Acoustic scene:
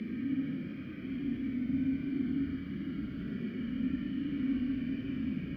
residential area